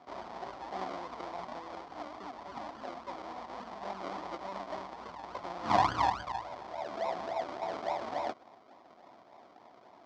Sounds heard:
crowd, human group actions